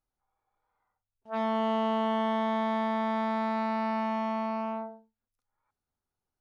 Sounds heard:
wind instrument and woodwind instrument, musical instrument, music